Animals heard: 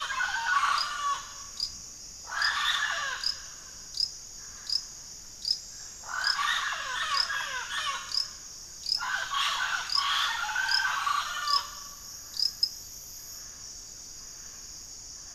Mealy Parrot